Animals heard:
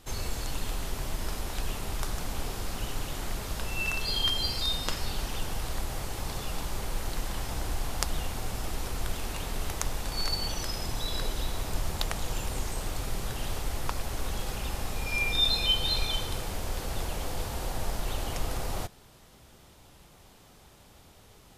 Bay-breasted Warbler, Black-throated Green Warbler, Hermit Thrush, Red-eyed Vireo